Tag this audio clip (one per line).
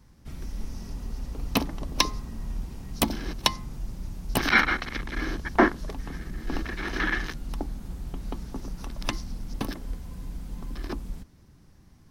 press
door
push
static
intercom
button
walkie-talkie
click